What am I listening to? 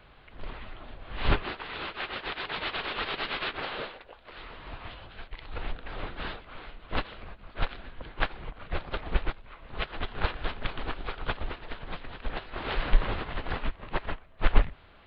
wax paper slowed and turnt up
This is the sounds of wax paper crinkling that I recorded before slowed down and with increased gain.
logic-pro-9, MTC500-M002-s14, effect, noise, wax-paper, experiment, edit, sound